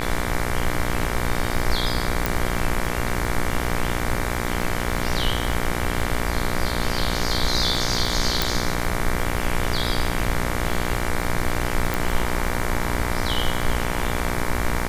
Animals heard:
Blue-headed Vireo, Ovenbird, Yellow-bellied Sapsucker